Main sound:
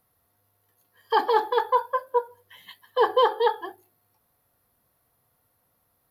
laughter